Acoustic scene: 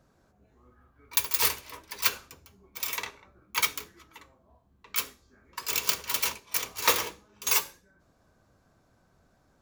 kitchen